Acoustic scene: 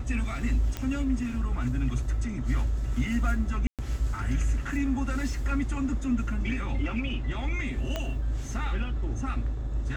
car